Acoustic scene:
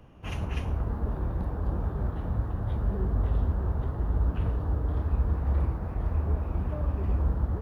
park